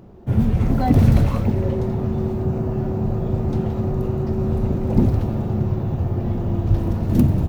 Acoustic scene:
bus